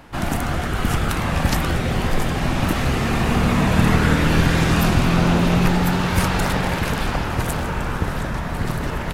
driving car loop
car driving by while me & my friend walk
automobile, field-recording